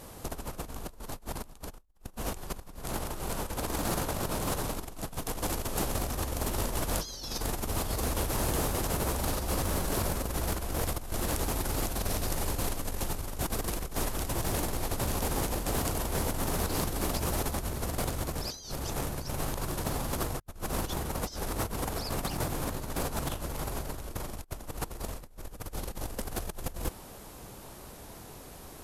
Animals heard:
Hawaii Amakihi